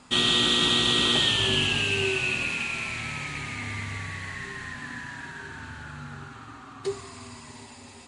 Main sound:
power saw